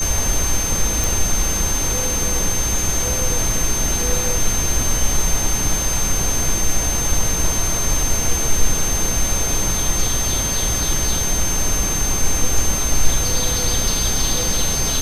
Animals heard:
Brown Creeper, Mourning Dove, Ovenbird